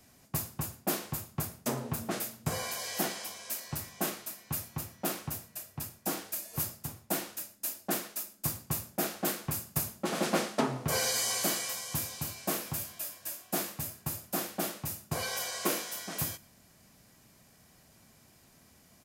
Playing a rock drum beat. Its around 130bpm but I was just freestylin' it without a metronome. Also I mess up a few times, so this is probably more suitable for chopping up than anything else.